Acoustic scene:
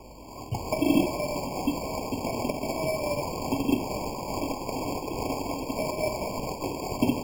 kitchen